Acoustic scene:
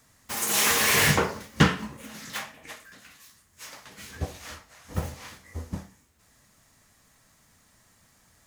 restroom